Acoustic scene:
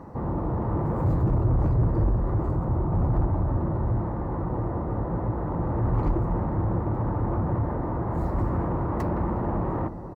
car